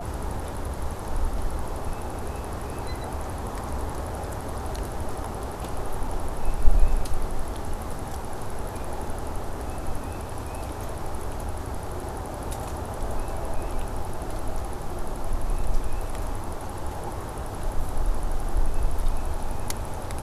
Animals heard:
Tufted Titmouse